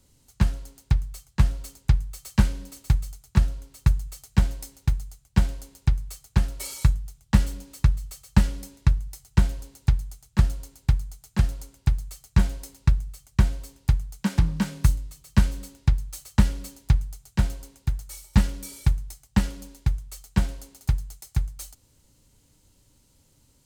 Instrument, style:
drum kit, dance